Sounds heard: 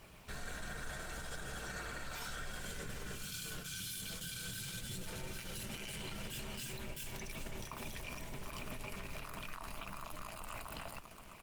boiling, liquid